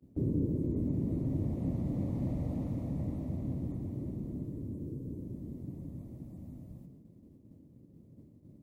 Rocketship Taking Off
Made with Audacity.
rocketship, spaceship